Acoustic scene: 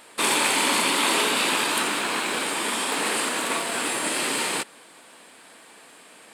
residential area